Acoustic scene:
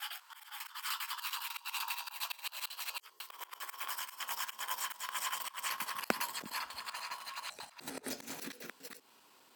restroom